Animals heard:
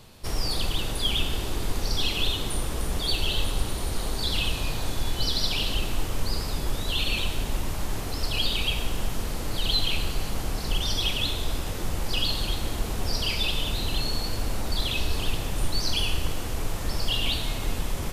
Eastern Wood pewee, Hermit Thrush, Red-eyed Vireo, Unknown